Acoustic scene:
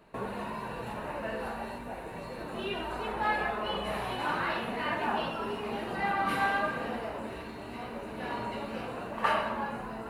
cafe